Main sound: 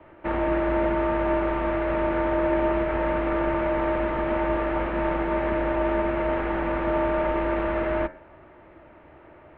fan